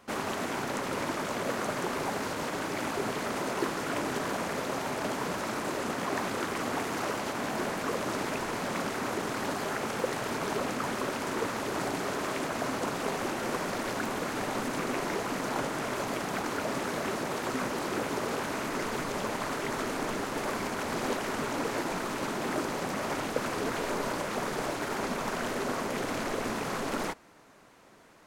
above chocolate falls
On the side of Mount St. Helens there is a small river that only flows in the afternoon once the sun melts snow from a glacier. The water is usually brown and goes over a falls known as Chocolate falls.
Recorded with a pair of AT4021 mics into a modified Marantz PMD661.
nature, flow, relaxing, field-recording, creek, loop, liquid, river, ambience, water, outside, stream, geotagged